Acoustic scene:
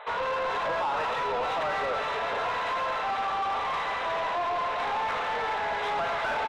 restaurant